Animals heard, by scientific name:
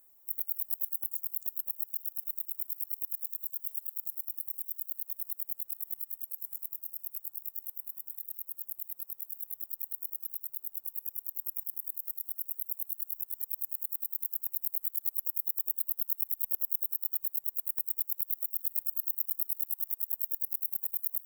Decticus verrucivorus